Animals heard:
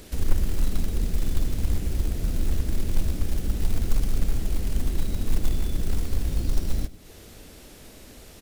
Black-capped Chickadee, Winter Wren